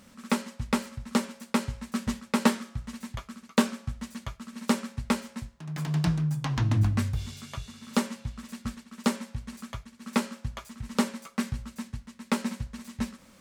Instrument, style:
drum kit, latin